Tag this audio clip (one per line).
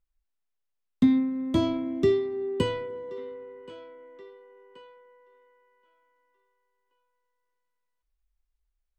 minor
clean-guitar
short
chord